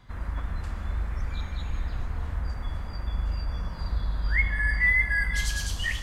Blackbird botanical gardens Aarhus
This blackbird was singing in the Botanical Gardens in Aarhus / Denmark, which are right next to the city centre and contain plants and trees from all over the world. There are some city noises, but its song is magic. Shure WL183 microphones, FEL preamp into R-09HR recorder.
field-recording, aarhus, birdsong, city, blackbird, spring, denmark